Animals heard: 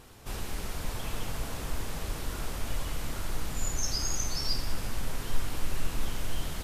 Brown Creeper